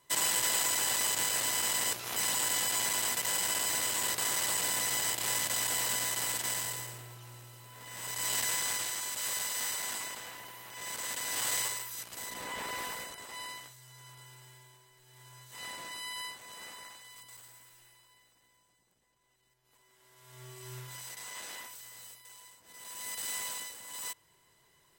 Electromagnetic Mic on Laptop
I recorded some internal workings of different things, the laptop working being one with an electromagnetic telephone pickup coil.
internal, electronics, buzzing, humming, noise, electrical, electrics, laptop, buzz, electromagnetic, hum